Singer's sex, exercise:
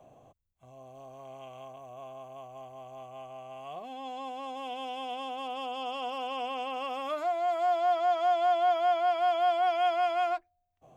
male, long tones